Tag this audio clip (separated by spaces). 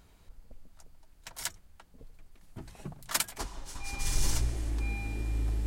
car engine start